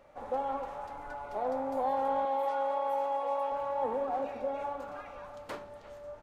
Mosque Recorded in Marrakesh.
Recorded with a Sony PCM D50